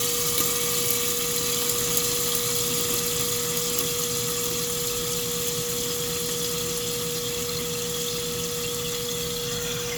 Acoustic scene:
kitchen